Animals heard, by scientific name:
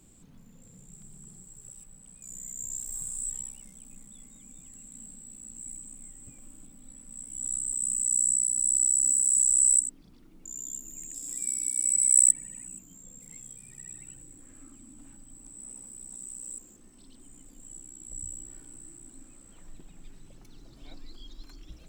Pteronemobius heydenii